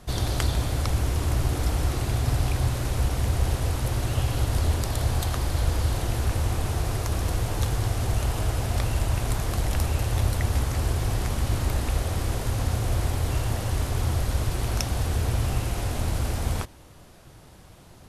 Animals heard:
Ovenbird